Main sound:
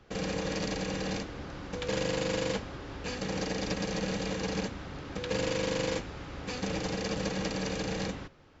slide rail